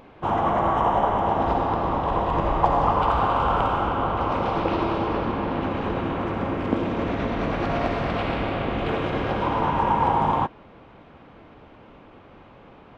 teeth brushing
film, OWI, teeth-brushing